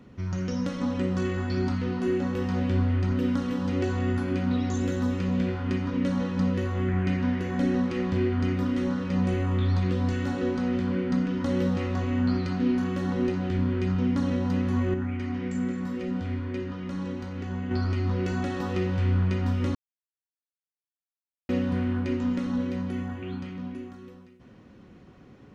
A soft F# suspended (4) arpeggio ideal for lounge, ambient or similar kinds of music or special moments in films.
The arpeggio was played by me, but the sound is actually a preset from the Kurzweil SP4-7 with slight modifications.
Recorded with Sony Sound Forge Audio 10 using the Focusrite Scarlett 2i2.
Loop it as you need/want.